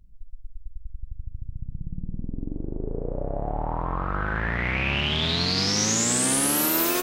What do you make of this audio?
Riser Pitched 07
Riser made with Massive in Reaper. Eight bars long.
percussion, techno